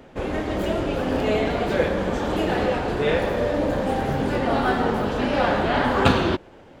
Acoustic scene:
crowded indoor